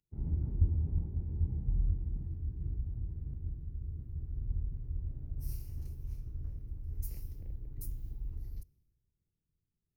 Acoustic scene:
car